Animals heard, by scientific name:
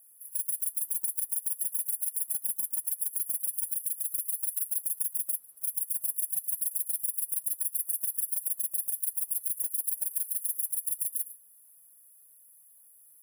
Tettigonia viridissima